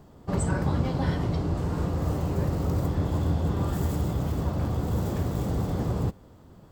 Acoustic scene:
subway